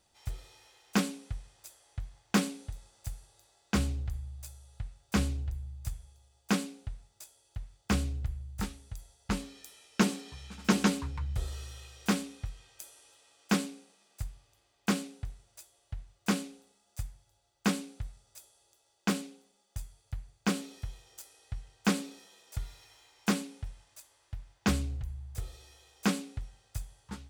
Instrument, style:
drum kit, rock